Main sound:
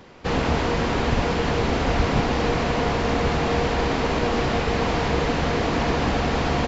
fan